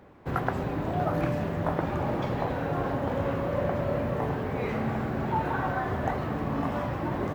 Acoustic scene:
crowded indoor